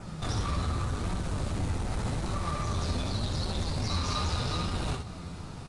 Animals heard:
American Goldfinch, Canada Goose, Red-winged Blackbird